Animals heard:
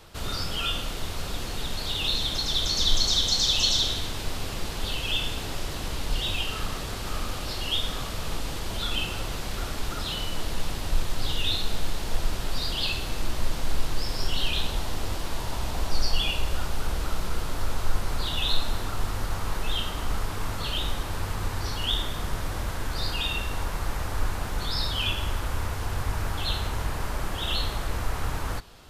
American Crow, Ovenbird, Red-eyed Vireo